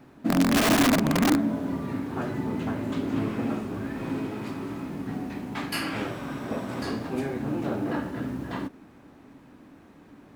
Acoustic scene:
cafe